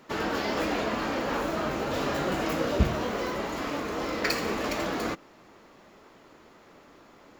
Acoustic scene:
crowded indoor